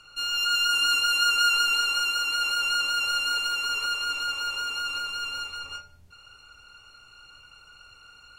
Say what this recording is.
violin arco vib F5
violin arco vibrato
arco, vibrato, violin